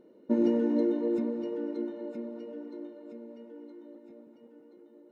93 bpm. Deconstructed Chords, Cm7, Bflat
Slow staccato strings, with a lot of reverb and delay. Great for a chill or ambient song.